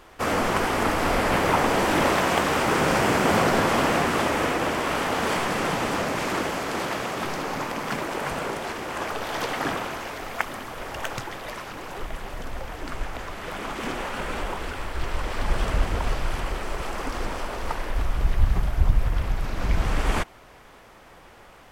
Recorded in mid summer near Southwest Harbor on Mt. Desert Island off the Maine coast with a Marantz PMD661 and an Audio Technica BP4025 stereo mic. Small waves on a rocky beach.
Maine, ocean, waves, shore, surf, field-recording, sea, coast